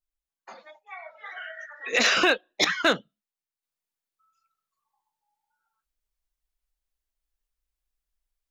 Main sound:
cough